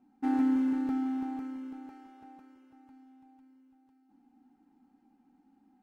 90 bpm ATTACK LOOP 3 square sine melody 1 mastered 16 bit
This is a component of a melodic drumloop created with the Waldorf Attack VSTi within Cubase SX.
I used the Analog kit 1 preset to create this loop, but I modified some
of the sounds. It has a melodic element in it. The key is C majeur. Tempo is 90 BPM.
Length is 2 measures and I added an additional measure for the delay
tails. Mastering was done within Wavelab using TC and Elemental Audio
plugins.
square, electro, 90bpm, sine, melodyloop, loop, melodic